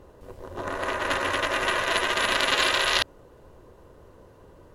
Spinning Coin
Sound of a coin spinning on a wooden surface. Recorded with a Tascam recorder.